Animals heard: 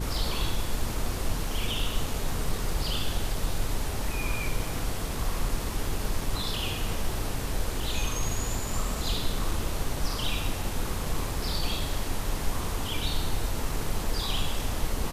Northern Parula, Red-eyed Vireo